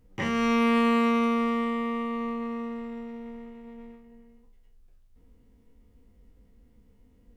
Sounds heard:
bowed string instrument, musical instrument, music